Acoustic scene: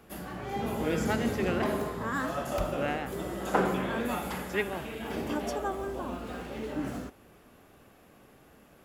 cafe